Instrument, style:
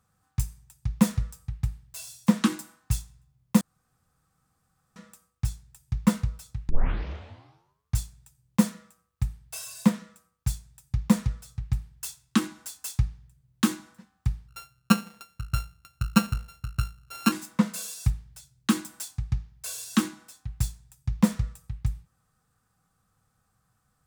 drum kit, funk